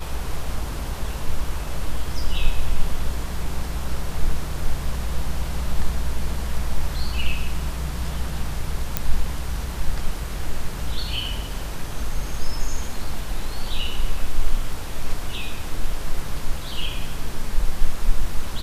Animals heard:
Black-throated Green Warbler, Eastern Wood pewee, Red-eyed Vireo